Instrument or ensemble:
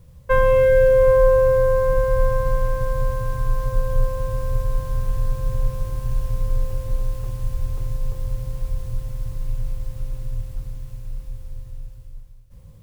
grand piano